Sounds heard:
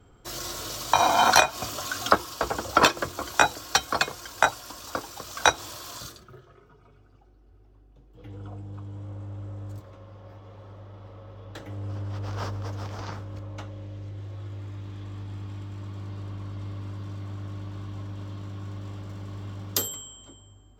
cutlery dishes, microwave, running water